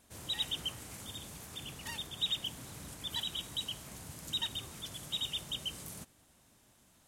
20180912.marsh.ambiance-084
Pond ambiance with bird callings (mostly Black-winged Stilt). EM172 Matched Stereo Pair (Clippy XLR, by FEL Communications Ltd) into Sound Devices Mixpre-3. Recorded near Dehesa de Abajo, Puebla del Rio (Sevilla, S Spain)
birds, black-winged-stilt, donana, field-recording, marshes, nature, south-spain, summer